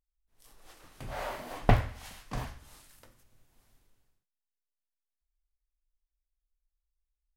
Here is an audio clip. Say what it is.
moving a chair on a wooden floor
eating, drinking, Czech, chair, furniture, canteen, wood, Pansk, CZ, floor, drink, food, Panska